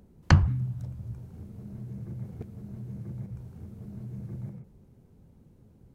Bowling ball being rolled down an alley. No striking of pins and no diminishment of modulation as ball rolls.